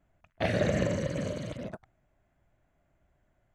Pitched down 4 semitones and compressed a bit. Otherwise no processing...sounds good with a doubler though. :) Snorting, Growling, crying out of all kinds.
beast, creature, growling, grunting, human, monster, non-verbal, slurping, snorting, vocal, voice, voiceover